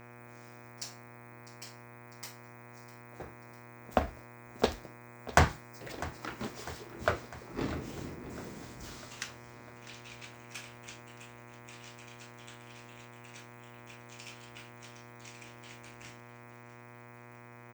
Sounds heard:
footsteps, keyboard typing, light switch